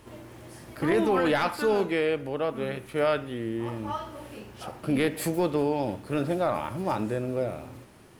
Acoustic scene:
crowded indoor